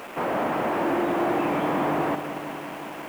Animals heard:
Gray Catbird